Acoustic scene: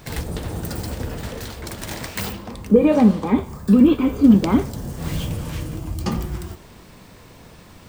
elevator